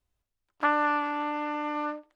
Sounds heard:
trumpet, brass instrument, musical instrument, music